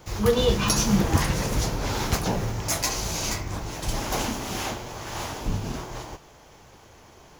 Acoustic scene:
elevator